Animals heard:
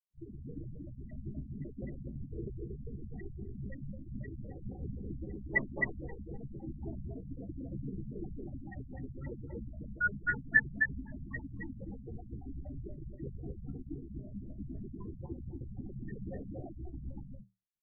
Hermit Thrush, Red-eyed Vireo